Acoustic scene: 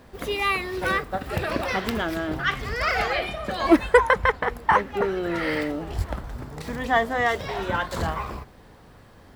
park